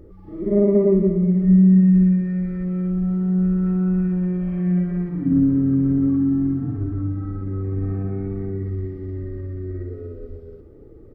Processed Exuberant Yelp Howl 3
This is a processed version of the Exuberant Yelp Howl in my Sled Dogs in Colorado sound pack. It has been time stretched and pitch shifted. The original sound file was the happy cry of an Alaskan Malamute. Recorded on a Zoom H2 and processed in Peak Pro 7.
bark, dog, howl, husky, Malamute, moan, pitch-shift, sled-dog, time-stretched, wolf, yelp